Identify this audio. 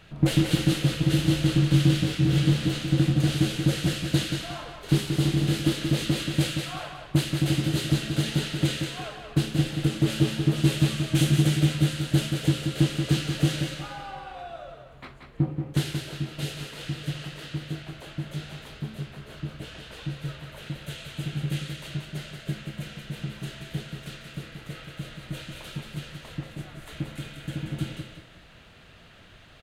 Chinese dragon dancing at Nathan Road, Hong Kong. (binaural, please use headset for 3D effect)
I recorded this binaural audio file on Nathan Road in Hong Kong, just when a Chinese dragon started to dance in front of the shops of this street.
You can hear the drummers playing while the dragon dances and jumps, and throws leaves and/or shinny papers from its mouth to bring good luck. You can also hear someone with a microphone, people talking and shouting when the dragon jump or throw the leaves or the shinny papers, and in the background, traffic and sounds from the street.
(please note that a similar file is available on my home page, but recorded with stereo microphones)
Recorded in February 2019 with an Olympus LS-3 and Soundman OKM I binaural microphones (version 2018).
Fade in/out applied in Audacity.